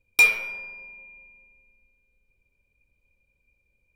conduit on edge
Large square metal road sign struck into the edge with a 2' piece of metal electrical conduit. Low frequencies come from the sign, high frequencies from the metal conduit. The sort of sound you might hear in "Stomp".
metal, ping, metallic, sheet, percussion, bang, stomp